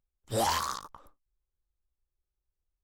A low pitched guttural voice sound to be used in horror games, and of course zombie shooters. Useful for a making the army of the undead really scary.
arcade, Evil, game, gamedev, gamedeveloping, games, gaming, Ghoul, Growl, horror, indiedev, indiegamedev, Lich, Monster, sfx, Speak, Talk, Undead, videogame, videogames, Vocal, Voice, Voices, Zombie